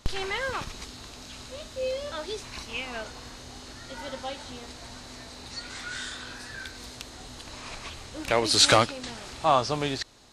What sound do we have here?
Snippet of sound from the Busch Wildlife Sanctuary recorded with Olympus DS-40.
field-recording, nature